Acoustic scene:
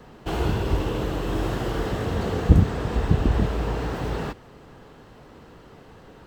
street